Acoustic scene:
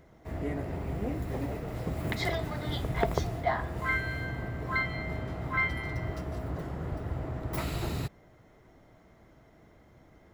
subway